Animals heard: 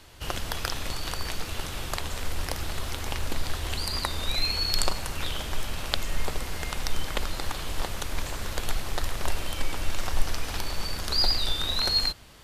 Black-throated Green Warbler, Eastern Wood pewee, Hermit Thrush, Scarlet Tanager